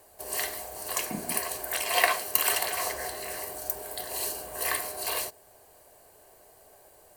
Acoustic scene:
kitchen